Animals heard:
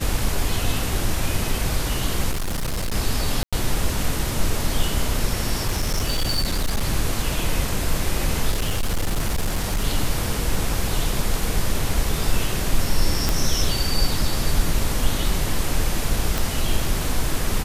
Black-throated Green Warbler, Red-breasted Nuthatch, Red-eyed Vireo, Yellow-rumped Warbler